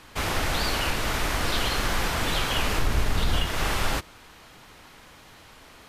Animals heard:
Red-eyed Vireo